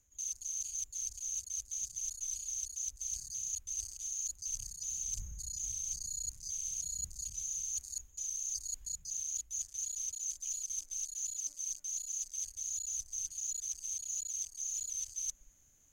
Kamira Atmos
Kamira is a special place to Warlpiri people. This is a recording made one afternoon.
An MS stereo recording done with a sennheiser MKH416 paired with a MKH 30 into a Zoom H4n
nature, birds, soundscape, ambient, ambience, australian, Australia, australian-outback, ambiance, atmos, bird, atmosphere, field-recording, insects